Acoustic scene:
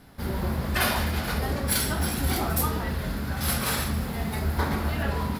restaurant